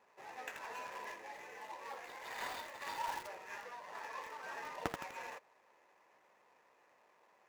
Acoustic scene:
restaurant